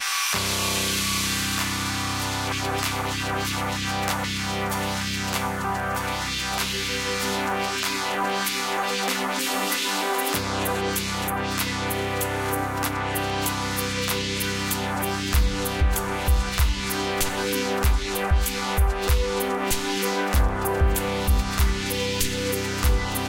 OHC 379 - Triumphant
Experimental Guitar Beat Synth
Beat, Synth